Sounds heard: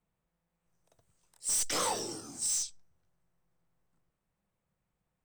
speech, human voice